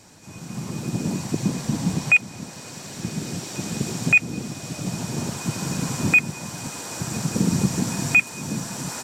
Mariehamn crossingsounds
Pedestrian crossing sounds in Mariehamn, the capitol of the Åland islands, Finland. Recorded with the RØDE recording app on an iPhone 4S internal mic.
pedestrian-crossing-sounds, pedestrian-crossing, Finland, Mariehamn, street, land, crossing, street-crossing